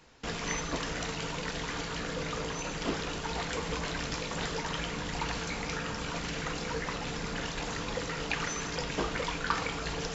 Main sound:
pump